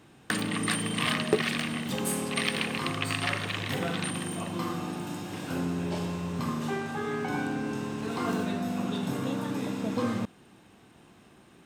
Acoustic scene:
cafe